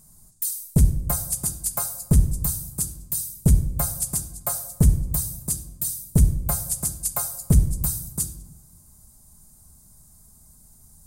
abstract-electrofunkbreakbeats 089bpm-duburby
this pack contain some electrofunk breakbeats sequenced with various drum machines, further processing in editor, tempo (labeled with the file-name) range from 70 to 178 bpm, (acidized wave files)
this is a simple dub beat
slow, delay, percussion, beat, echo, experiment, soundesign, elektro, chill, drum, loop, dub, funk, trip-hop, drum-machine, electro, rhythyhm, downbeat, reverb, downtempo, filter, abstract, processed, reggae